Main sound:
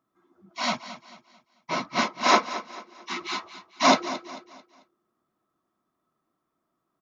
sniff